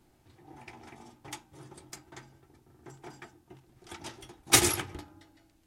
Closing a metal latch
buzz, latch, machine, mechanical, whir